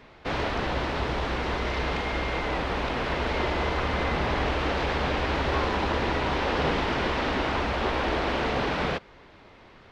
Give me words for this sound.
05.Seal-Bay
Recording of seals grunting and howling in a bay. Recorded from the top of a cliff in Pembrokshire.
sea-cliff, field-recording, seals, seal-howl, sea